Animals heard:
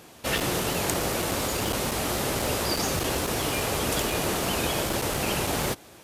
American Robin, Pacific-slope Flycatcher, Steller's Jay